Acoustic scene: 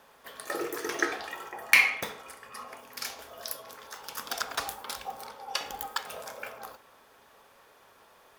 restroom